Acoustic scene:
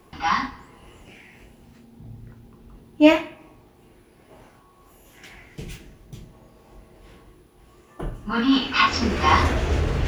elevator